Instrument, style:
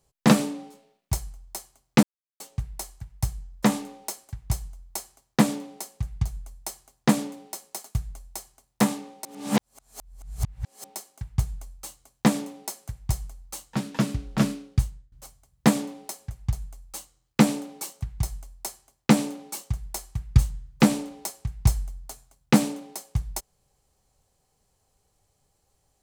drum kit, rock